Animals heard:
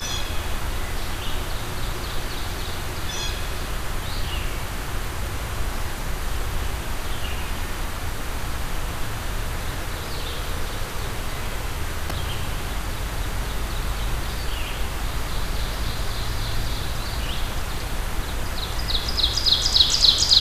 Blue Jay, Ovenbird, Red-eyed Vireo